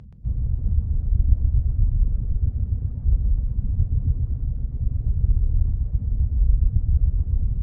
bass rumble deep subterranean subsonic
rumble, deep, subsonic, subterranean, bass